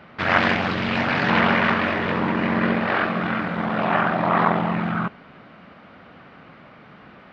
Two Spitfires Flyby
This is the sound of a Supermarine Spitfire Mk Vc with a Rolls-Royce Merline followed by a Spitfire Mk. IXe with a Packard Merlin.